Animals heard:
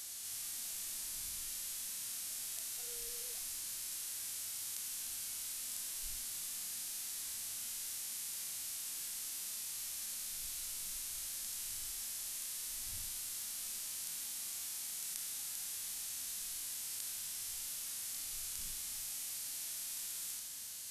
Hawaiian Petrel